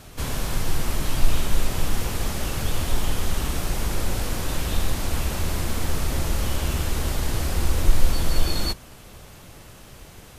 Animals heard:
Black-throated Green Warbler, Red-eyed Vireo